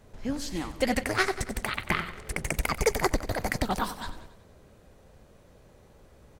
AmCS JH ME28 tuketktkaka-tktktktkoh-oh
Sound collected at Amsterdam Central Station as part of the Genetic Choir's Loop-Copy-Mutate project
Amsterdam, Central-Station, Meaning